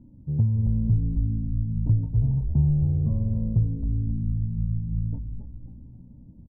Jazz Bass A 2
jazz, music, jazzy